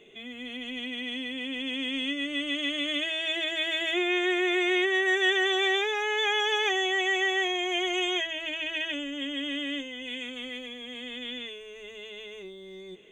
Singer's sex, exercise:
male, scales